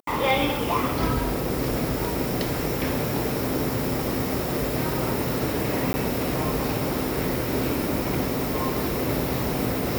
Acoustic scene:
subway station